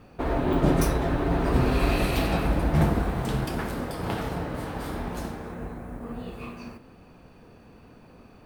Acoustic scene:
elevator